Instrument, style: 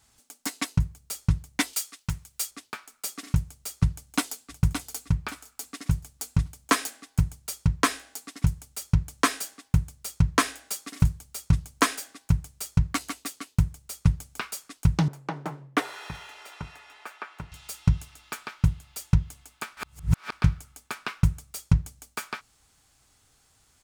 drum kit, afrobeat